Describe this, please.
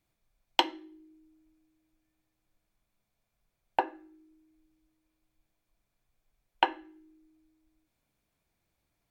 repinique-rod
A repinique (samba drum), hit on the tuning rod with a wooden stick.
Recording hardware: Apogee One, built-in microphone
Recording software: Audacity
drum, drums, percussion, samba